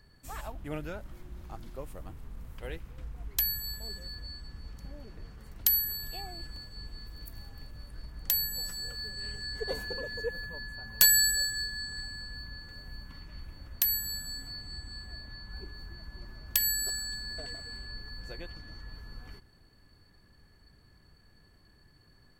Student dinging their bike bell on request
bicycle, bike, field-recording, outside, bell, ring, ding, cycle